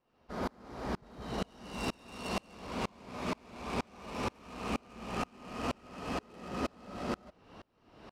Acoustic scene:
subway station